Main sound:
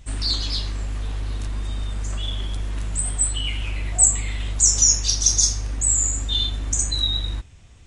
cat meow